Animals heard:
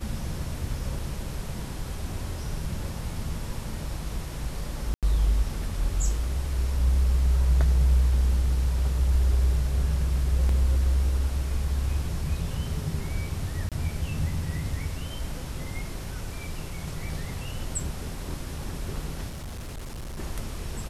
Yellow-backed Oriole